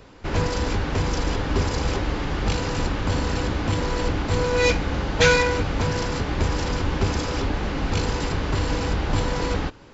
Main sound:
slide rail